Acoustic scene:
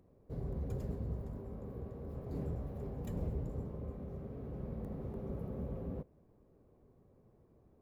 bus